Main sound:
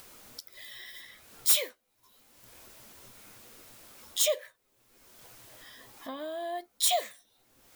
sneeze